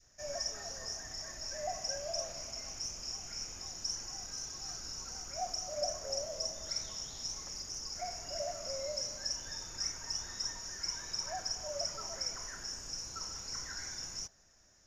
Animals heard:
Black-tailed Trogon, Buff-breasted Wren, Dusky-capped Greenlet, Plumbeous Pigeon, Pygmy Antwren, Russet-backed Oropendola, White-lored Tyrannulet, Wing-barred Piprites, Yellow-margined Flycatcher, unidentified bird